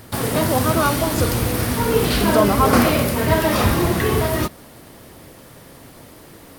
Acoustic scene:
restaurant